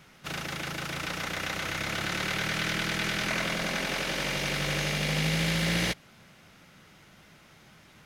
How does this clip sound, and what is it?
This is a BMW 320d (diesel 2000cc) vehicle. I start the engine, walk it a little, after i step to the gas a bit in neutral gear. Then i stop the motor.